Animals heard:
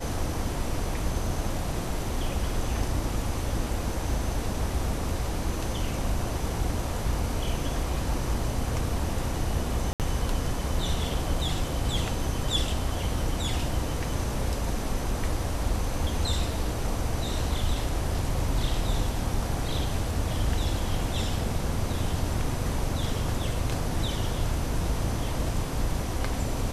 Boat-billed Flycatcher